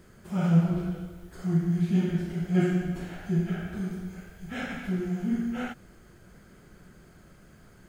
Man Pain Similar BassBoost
Needed different sounds of men crying in pain. So recorded a set of different noises, grunts and crys. Made some fast mixes - but you can take all the originals and do your own creative combination. But for the stressed and lazy ones - you can use the fast mixes :-) I just cleaned them up. Si hopefully you find the right little drama of pain for your project here.
pain, whimpering, ache, hospital, madhouse, war, cry, ambulance, men